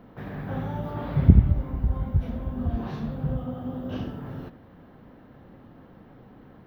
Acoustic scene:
cafe